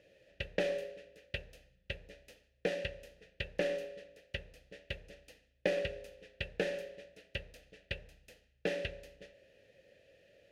Song4 DRUMS Fa 4:4 80bpms
80, beat, blues, bpm, Chord, Drums, Fa, HearHear, loop, rythm